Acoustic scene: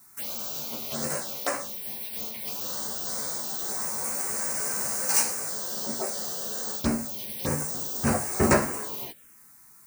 kitchen